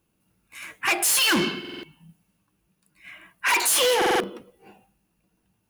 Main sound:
sneeze